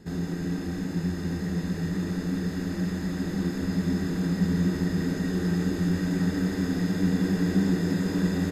Monk Om
Ambience for a cave or religious building in a dark setting video game I'd say.
Recorded with Zoom H2. Edited with Audacity.
humm, humming